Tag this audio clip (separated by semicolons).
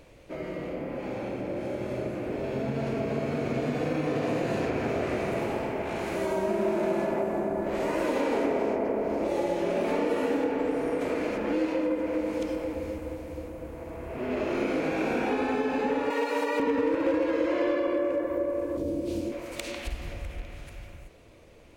creepy; eerie; ghost; haunted; phantom; reverb; scary; sinister; spectre; spooky; squeak; squeal